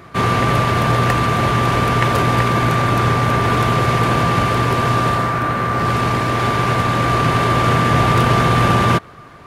Sounds of a space heater running